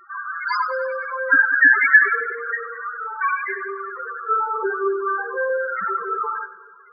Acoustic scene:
cafe